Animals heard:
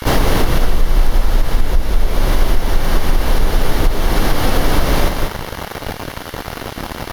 Golden-crowned Kinglet